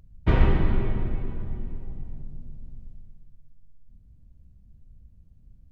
Cinematic Hit 3
A lot of effort and time goes into making these sounds.
An orchestral hit you might hear in a television show, movie, radio play, etc. I personally imagine hearing this when a vengeful hero lands a heavy blow on their sworn enemy.
Produced with Ableton.